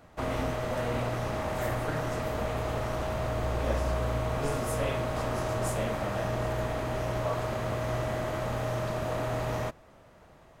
General Fusion industrial workshop office ambience1 computer room with conversation and heavy workshop bg